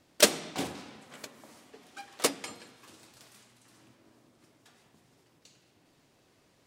Subway station, emergency exit service door pushbar open and close
Ticket machine in NYC subway, emergency (service) exit inside the station
close, door, emergency, exit, MTA, New, New-York, New-York-City, NYC, open, push-bar, pushbar, service, subway, underground, York